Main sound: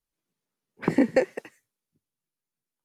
laughter